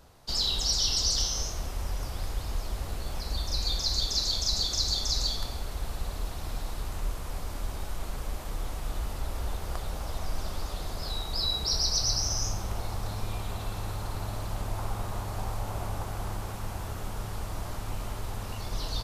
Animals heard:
Black-throated Blue Warbler, Chestnut-sided Warbler, Eastern Wood pewee, Mourning Warbler, Ovenbird, Pine Warbler